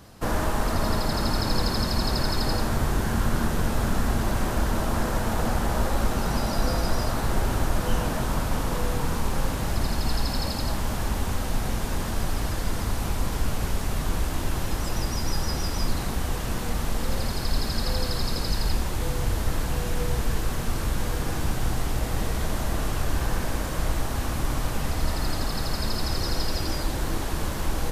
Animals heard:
Dark-eyed Junco, Mourning Dove, Yellow-rumped Warbler